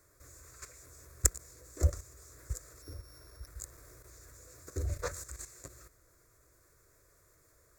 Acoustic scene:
kitchen